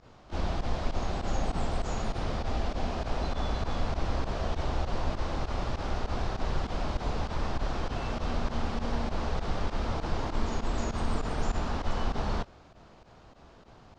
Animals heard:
Blackburnian Warbler, Hermit Thrush